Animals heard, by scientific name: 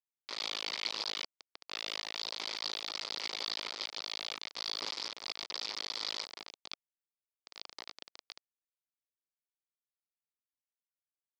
Cyphoderris monstrosa